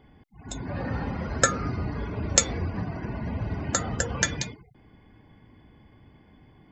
este audio hace parte del foley de "the Elephant's dream"
metal, walk, step